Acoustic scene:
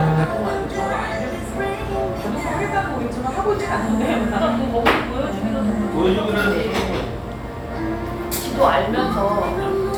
cafe